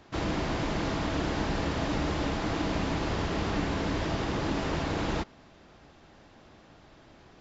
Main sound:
fan